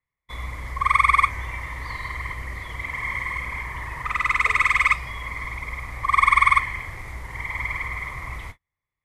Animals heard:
Gray Catbird